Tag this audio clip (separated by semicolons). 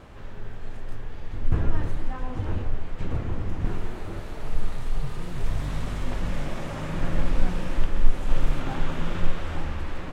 paris; street; night; car; unloading; truck